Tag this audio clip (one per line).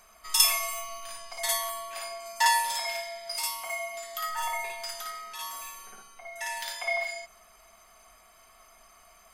ting
chimes
windchimes
clank
clink